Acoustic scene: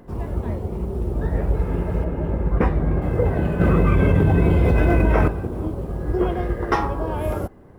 residential area